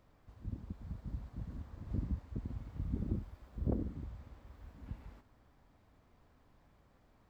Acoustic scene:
residential area